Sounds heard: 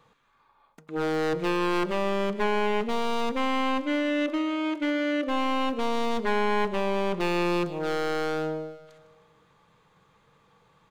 wind instrument and woodwind instrument, musical instrument, music